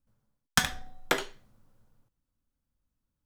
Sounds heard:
tap